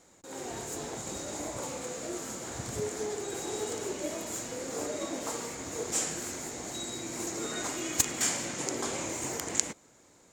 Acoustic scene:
subway station